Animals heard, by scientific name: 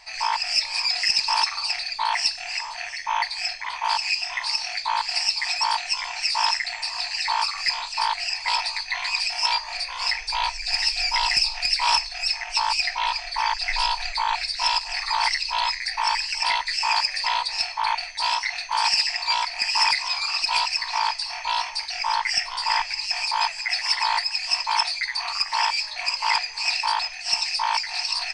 Boana raniceps, Dendropsophus minutus, Dendropsophus nanus, Phyllomedusa sauvagii, Physalaemus albonotatus, Pithecopus azureus, Scinax fuscovarius